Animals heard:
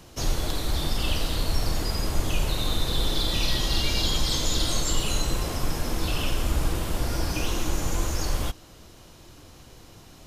Blackburnian Warbler, Northern Parula, Ovenbird, Red-eyed Vireo, Winter Wren